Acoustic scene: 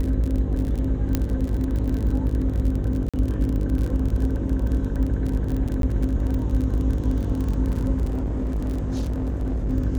bus